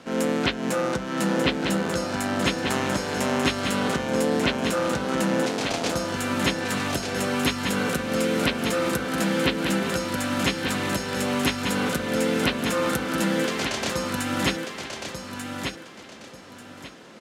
Guitar And Synth Loop
background, beat, rubbish, free, 130-bpm, drum-loop, loops, synth, beats, loop, guitar, groovy, music, quantized, garbage